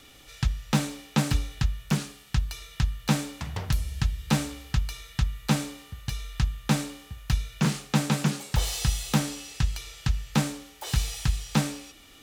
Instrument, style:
drum kit, rock